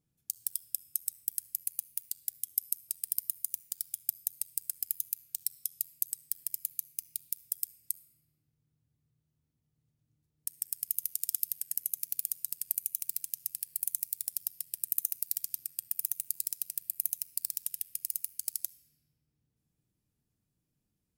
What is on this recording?
machine sound 1 01
A recording of an electric razor my friend and I made for an audio post project